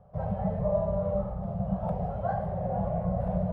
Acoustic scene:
cafe